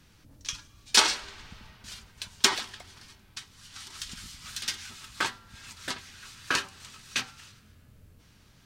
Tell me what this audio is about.
Trashcan Metal Hall
Trashcan/litterbin metal flap openened an closed. I did this in a big hall at school.
Recorded with Edirol R-1.